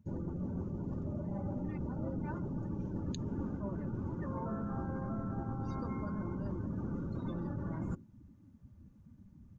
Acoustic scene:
subway